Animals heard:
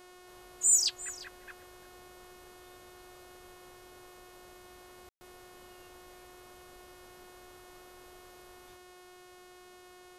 American Robin, Hermit Thrush